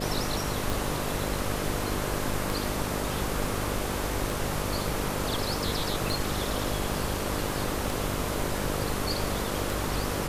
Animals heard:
Dusky Flycatcher, MacGillivray's Warbler